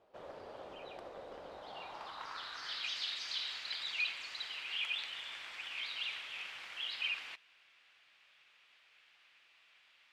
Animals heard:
Ovenbird, Red-eyed Vireo, Scarlet Tanager